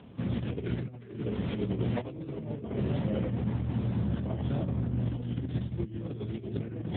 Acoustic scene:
restaurant